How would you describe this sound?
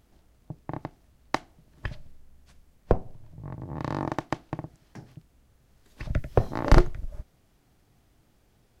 the sound of squeaky floorboards in a house in london
house, squeaky, floorboards, squeaking, walking, squeak, creaky, london, floor